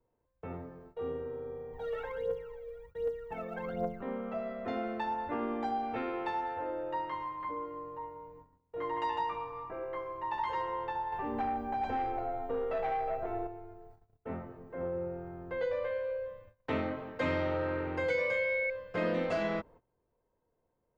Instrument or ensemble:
solo piano